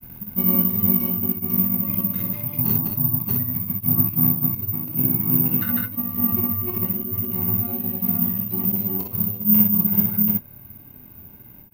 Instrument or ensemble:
acoustic guitar